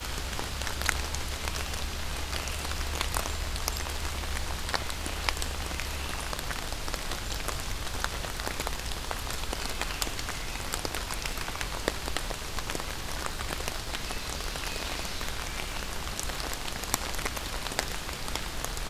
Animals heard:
American Robin